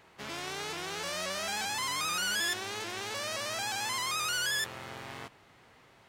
Sample is a snippet from a longer recording of a circuit bent Casio CT-420. Compression added in Goldwave to reduce peaks.